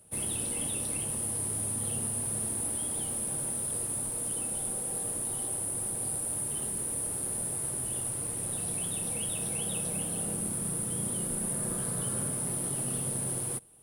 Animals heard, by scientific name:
Glaucopsaltria viridis